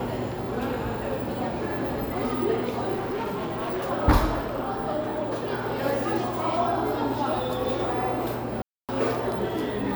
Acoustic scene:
cafe